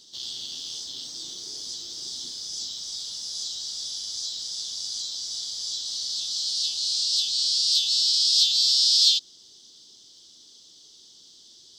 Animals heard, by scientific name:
Neotibicen pruinosus